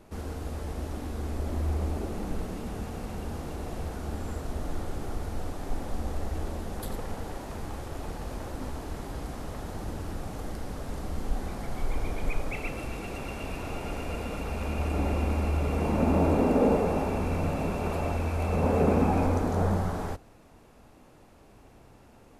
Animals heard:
Northern Flicker